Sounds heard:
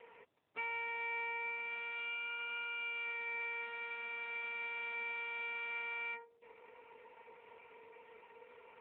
bowed string instrument, musical instrument, music